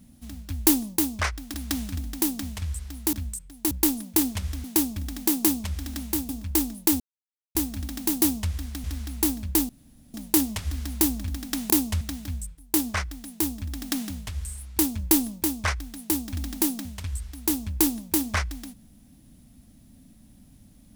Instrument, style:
drum kit, latin